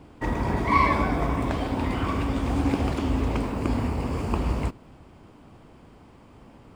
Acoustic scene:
residential area